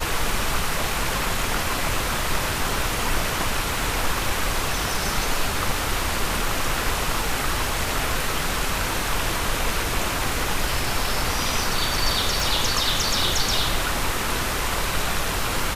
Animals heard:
Black-throated Green Warbler, Ovenbird, Yellow Warbler